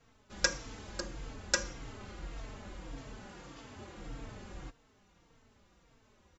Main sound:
valve